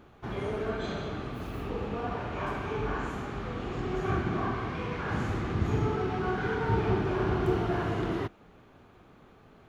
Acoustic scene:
subway station